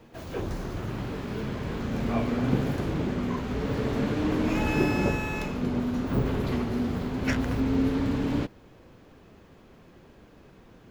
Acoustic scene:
bus